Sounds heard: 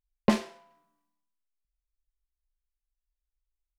snare drum, drum, percussion, musical instrument, music